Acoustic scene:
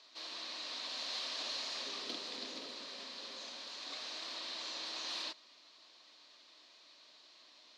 bus